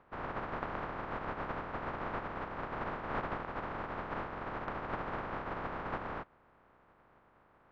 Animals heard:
Black-throated Green Warbler, Ovenbird